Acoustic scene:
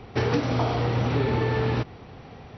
cafe